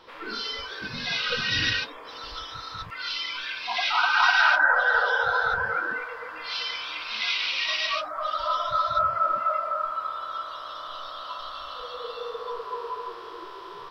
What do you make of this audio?
Right, so the Kaoss-pad is out of the drawer, out of it's box and with new batteries... and it is desperate for some action.
I took the previous Continuum-1 file from thatjeffcarter:
I loaded it up to Audacity and cut up what I thought were the 'best bits'. i loaded these clips on to Ableton Live into individual clip slots, spred over 3 channels. I configured a 4th channel so that it would take sound input from "ext in" and record it (but not output any sound, i.e., monitoring off).
Finnaly, I plugged the Kaoss Pad input to my laptop soundcard output and the Kaoss Pad outpur back into the soundcard input. I connected headphones to the Kaoss Pad so I could monitor what I was doing.
Then it was a matter of triggering clips in an almost random way, giving the Kaoss Pad selector button a twist and applying an effect for a bit while fiddling with the XY pad. Then switch to a different effect... and so on.
Mostly I applied filters, granular and looping effects.